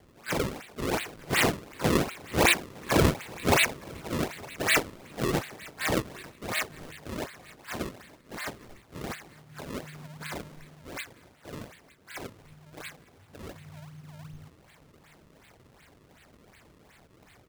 Mallard Duck quacking and flying away.